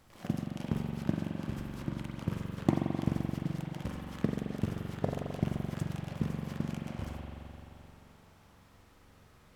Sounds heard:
run